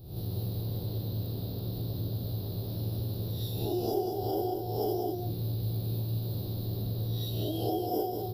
Feb 2 2016 Howler Monkey Yucatan Mexico
Recorded audio of a Howler Monkey in the Yucatan Peninsula in Mexico. As their name suggests, vocal communication forms an important part of their social behavior. They each have an enlarged basihyal or hyoid bone which helps them make their loud vocalizations. Group males like the one you hear in this recording generally call at dawn and dusk, as well as interspersed times throughout the day. I recorded this one at dusk. The main vocals consist of loud, deep guttural growls or "howls". Howler monkeys are widely considered to be the loudest land animal. According to Guinness Book of World Records, their vocalizations can be heard clearly for 3 mi (4.8 km). The function of howling is thought to relate to intergroup spacing and territory protection, as well as possibly to mate-guarding.
Howler, Mexico